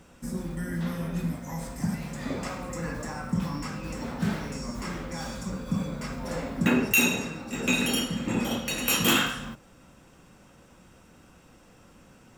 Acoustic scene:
restaurant